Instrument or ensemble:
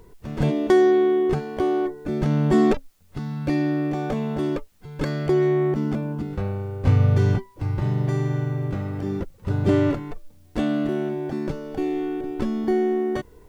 acoustic guitar